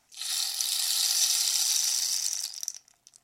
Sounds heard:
rattle (instrument), percussion, musical instrument, music